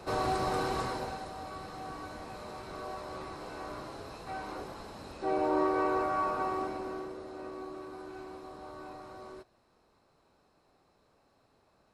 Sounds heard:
train, rail transport, vehicle